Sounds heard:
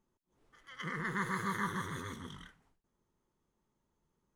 livestock and farm animals and working animals, animal